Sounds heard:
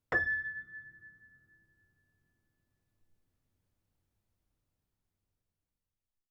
piano, keyboard (musical), musical instrument, music